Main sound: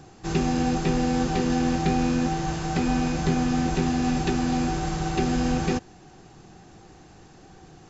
slide rail